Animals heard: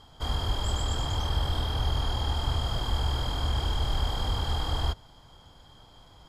Black-capped Chickadee